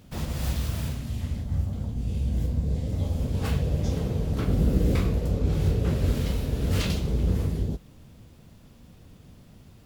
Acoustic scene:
elevator